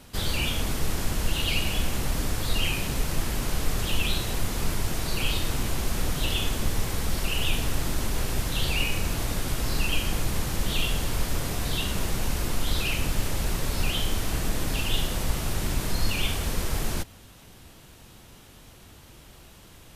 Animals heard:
Red-eyed Vireo